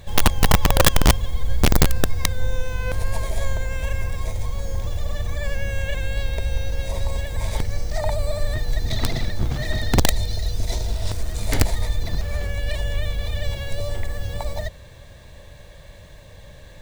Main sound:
mosquito